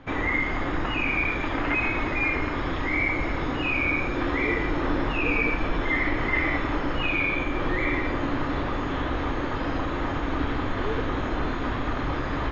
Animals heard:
Amazonian Motmot, Hauxwell's Thrush